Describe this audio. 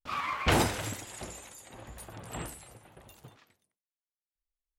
Layered car crash sound effect. Created using a noise box (Quality Street) filled with grit, broken glass and other bits and bobs. Also used a recording of a metal filing cabinet being hit for that metallic impact.